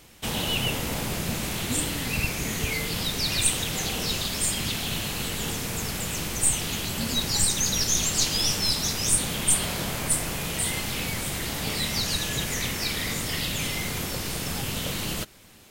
morning-birds short05
Recording taken in November 2011, at a inn in Ilha Grande, Rio de Janeiro, Brazil. Birds singing, recorded from the window of the room where I stayed, using a Zoom H4n portable recorder.
field-recording, birds, ilha-grande, morning, rio-de-janeiro, brazil, bird